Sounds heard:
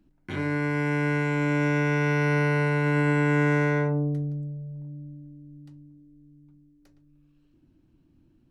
bowed string instrument, musical instrument, music